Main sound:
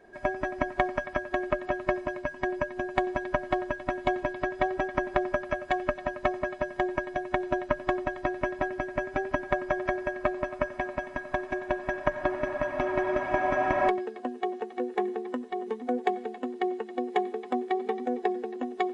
guitar